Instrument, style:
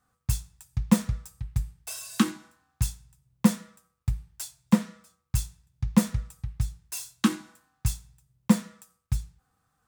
drum kit, funk